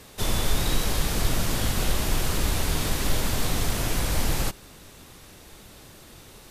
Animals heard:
Eastern Wood pewee